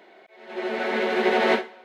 Tremolo Strings 2
A tremolo crescendo made in Logic Pro X.
I'd love to see it!
cinematic, creepy, crescendo, dark, haunted, horror, melodic, moment, music, spooky, stab, sting, strings, suspense, transition, tremolo